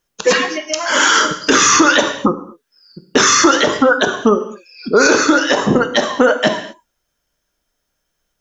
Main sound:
cough